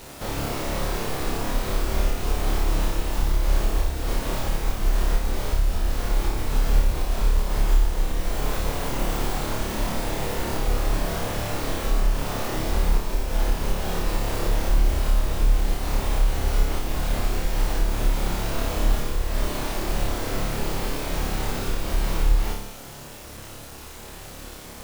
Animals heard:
Golden-crowned Kinglet